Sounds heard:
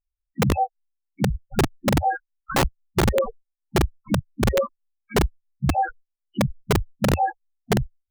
scratching (performance technique), musical instrument, music